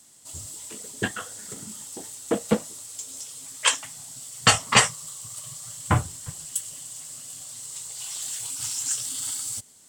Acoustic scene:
kitchen